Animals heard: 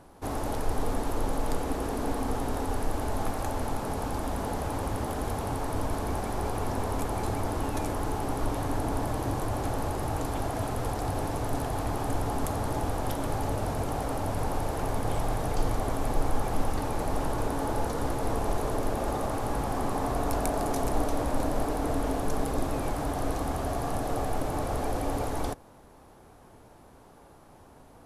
Northern Cardinal